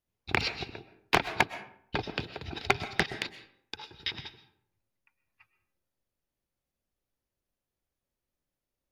running sound
runiingsfx, usedamic, runningsound, running, sfx, couldbesomthingelsetoo